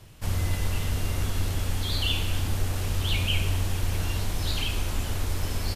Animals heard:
Hermit Thrush, Red-eyed Vireo